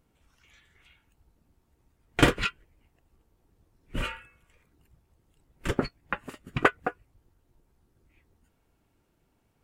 Foley Metal trash can lid opening & closing
bedroom, camera, can, car, common, door, film, foley, foot, garage, house, household, jump, kodak, light, step, switch, trash, trash-can